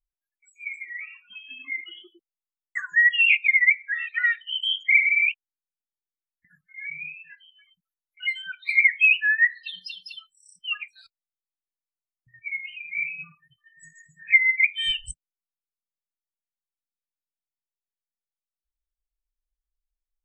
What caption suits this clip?
recording of blackbird song on my sony minidisc MZ RH910 in July of 2009 in the local park. I think it is mainly blackbirds giving it loads here. I cleaned up the surrounding intrusive ambiance a little too hard in this case, hence a strange burbling noticable instead of sounds of passing planes, noisy people- argh!